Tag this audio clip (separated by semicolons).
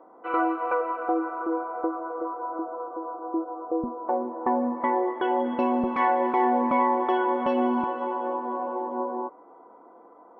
warm; euphoric; spacey; polyphonic; soft; calm; atmospheric; melodic; chillout; chillwave; far; electronica; ambience; distance; pad